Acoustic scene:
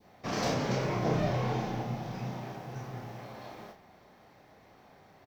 elevator